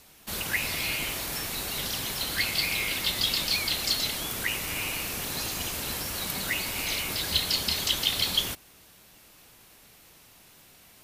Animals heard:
Gray-backed Camaroptera